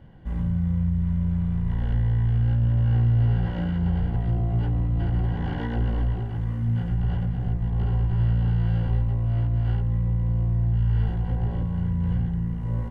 Ambience Sinister Electric Cello Loop 03
An electric cello ambience sound to be used in sci-fi games, or similar futuristic sounding games. Useful for establishing a mystical musical background atmosphere for building up suspense while the main character is exploring dangerous territory.